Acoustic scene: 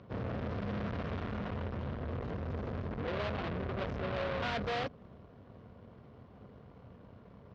car